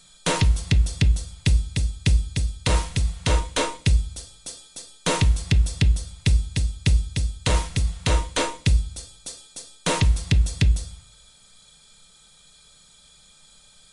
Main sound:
drums